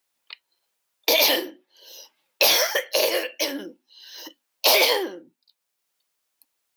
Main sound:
throat clearing